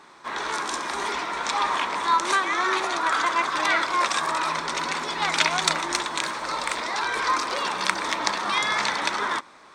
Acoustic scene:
park